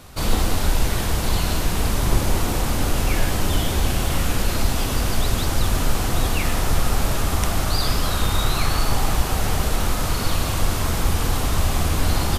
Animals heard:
Blue-headed Vireo, Chestnut-sided Warbler, Eastern Wood pewee, Veery